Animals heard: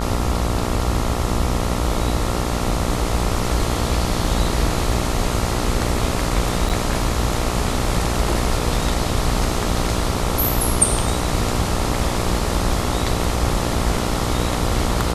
Eastern Wood-Pewee